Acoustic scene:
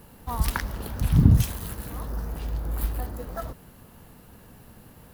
residential area